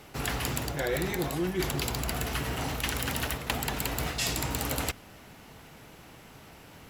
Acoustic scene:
crowded indoor